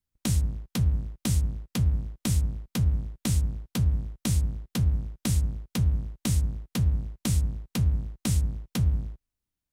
PapDrum 1 4/4 120bpm
This is part 1 of the same drum line from a recent song I made.
4, 120-bpm, hard, techno, quantized